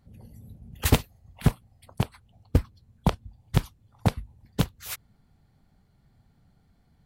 Foot Steps on Carpet
Walked on a carpet. Recorded with my ZOOM H2N.
walk, steps, step, carpet, footsteps, walking, foot, footstep